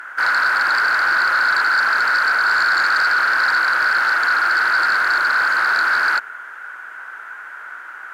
Ladehammeren Keynote
Stereo recording from Ladehammeren, Trondheim, Feb-13, abot 16.00. Two lav. microphones strapped to a tree with elastic bands, zoom h4n, with a mic gain of 60. The recording was made on a hill overlooking Trondheim, everything on a distance, nothing really standing out, except from passing birds.
Trondheim, Keynote, Traffic, Birds, Rush